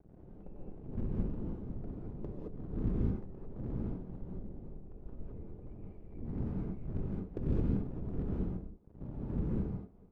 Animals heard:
Iiwi, Red-billed Leiothrix